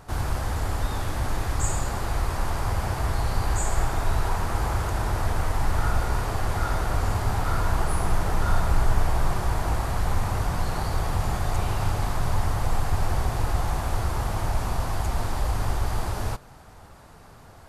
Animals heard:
American Crow, unidentified bird